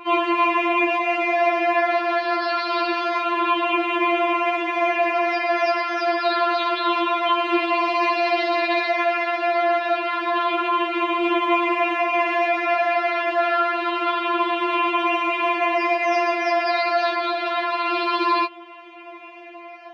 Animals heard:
Black-throated Blue Warbler, Black-throated Green Warbler, Louisiana Waterthrush, Pine Warbler, Red-eyed Vireo